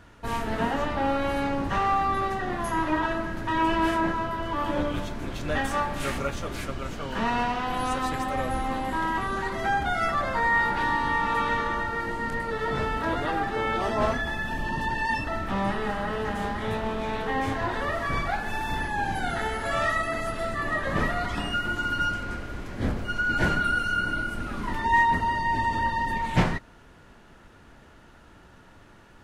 Violin player in suburban train Moscow - Petushki, XY mics
Street musician plays violin in a wagon of riding suburban train on Moscow-Petushki route.
Recorded with Roland R-26's internal mics.
Moscow, Petushki, Russia, Russian, ambience, crowd, field-recording, musician, railway, ride, street-music, street-musician, suburban-train, train, train-ride, violin, wagon